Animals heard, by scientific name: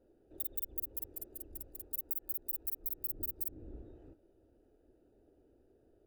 Sepiana sepium